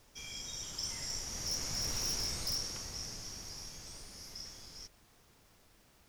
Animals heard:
Hauxwell's Thrush, Piratic Flycatcher, Thrush-like Wren